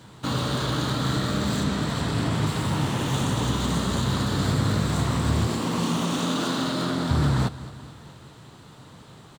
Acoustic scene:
street